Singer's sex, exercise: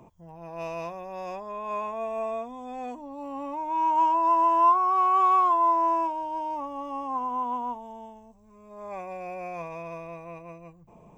male, scales